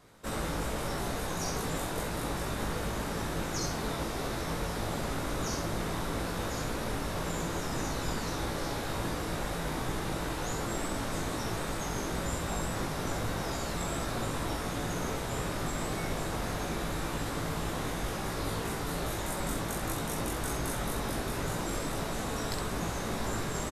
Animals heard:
Steely-vented Hummingbird, unidentified bird